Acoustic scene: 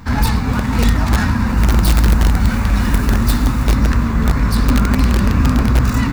park